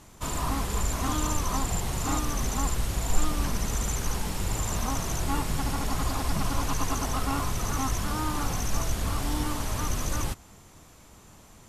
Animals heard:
Egyptian Goose